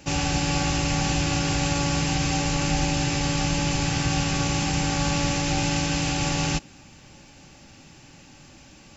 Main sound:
fan